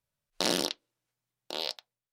The source was captured with the extremely rare and expensive Josephson C720 microphone (one of only twenty ever made) through Amek preamplification and into Pro Tools. Final edits were performed in Cool Edit Pro. We reckon we're the first people in the world to have used this priceless microphone for such an ignoble purpose! Recorded on 3rd December 2010 by Brady Leduc at Pulsworks Audio Arts.